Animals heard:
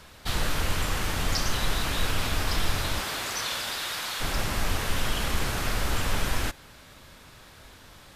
Black-capped Chickadee, Ovenbird